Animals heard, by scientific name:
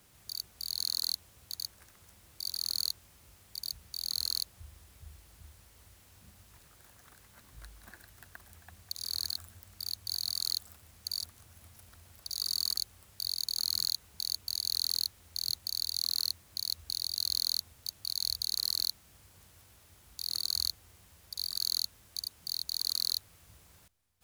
Nemobius sylvestris